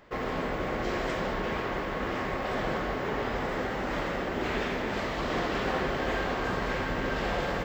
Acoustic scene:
subway station